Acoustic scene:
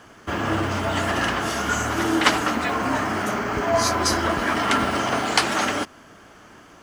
bus